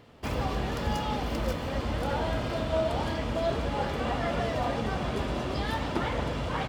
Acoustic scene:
residential area